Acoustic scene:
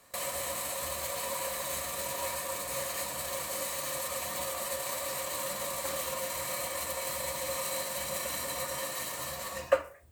restroom